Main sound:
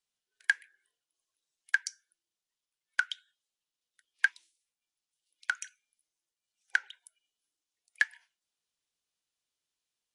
drip